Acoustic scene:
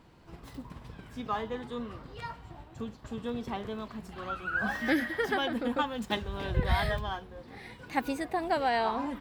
park